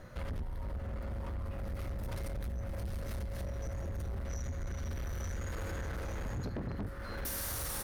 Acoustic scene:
bus